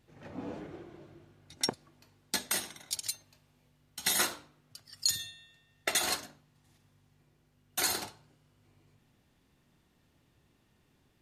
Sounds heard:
cutlery dishes, wardrobe drawer open close